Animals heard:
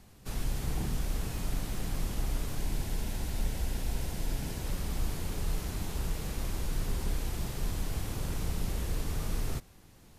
American Crow